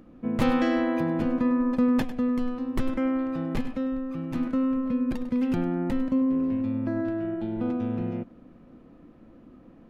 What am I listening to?
Dark Instrumental
A dark and somber melody played on an acoustic guitar with a slight reverb to create an expansive sound. Captures feelings of unease and mixed emotion.
Good for podcast intros or background music for storytelling or poetry.
Enjoy
acoustic-guitar, background-music, melody